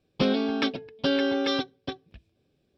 A7th 108bpm
Clean funky guitar at 108bpm. Strat through a "Fender Twin" miked with an SM58. Bridge+Middle pickup.